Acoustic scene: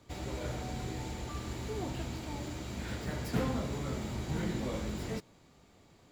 cafe